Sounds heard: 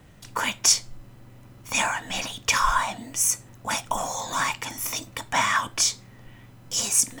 whispering, human voice